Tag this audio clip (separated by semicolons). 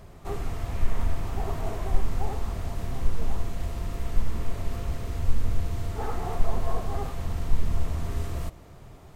dogs; barking; night